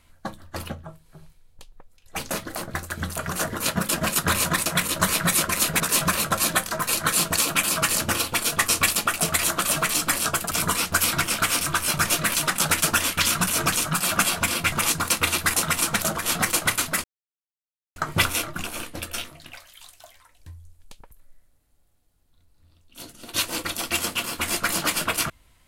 the sound of plunger in a sink with water